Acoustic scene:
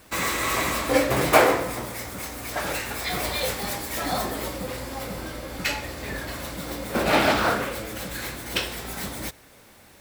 cafe